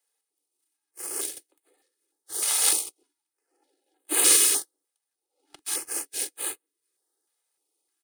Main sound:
sniff